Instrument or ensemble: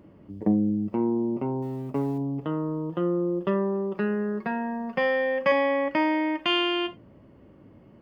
electric guitar